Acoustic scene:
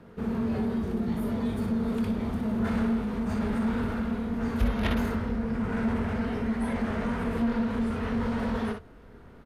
subway